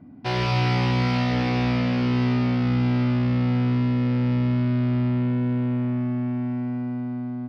B2 Power Chord Open
Distortion, Electric-Guitar